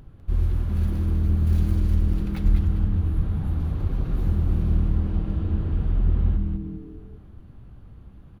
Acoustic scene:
car